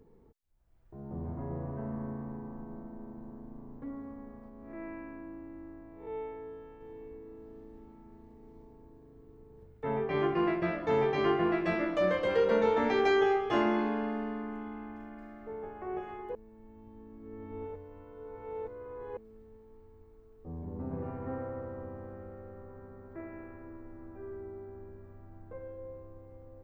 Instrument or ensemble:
solo piano